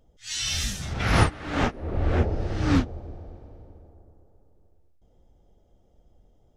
Whoosh Synth Composite 05
sound horror with knife or katana
knife, horror, evil